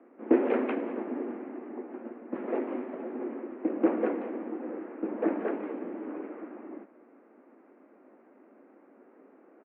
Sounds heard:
fireworks, explosion